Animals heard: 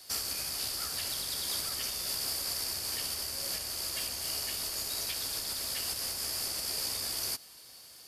American Crow, Common Grackle, Song Sparrow